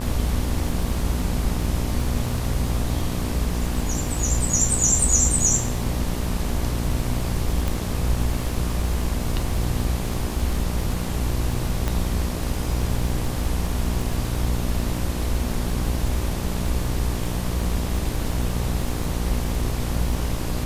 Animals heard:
Black-and-white Warbler